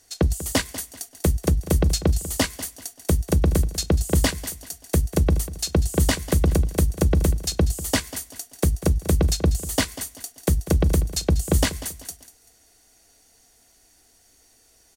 now beat 3
These sounds are from a new pack ive started of tracks i've worked on in 2015.
From dubstep to electro swing, full sounds or just synths and beats alone.
Have fun,
Synth, beat, Drums, Dance, loop, Trippy, Minimal, Dj-Xin, swing, Drum, EDM, Xin, Bass, House, Electro-funk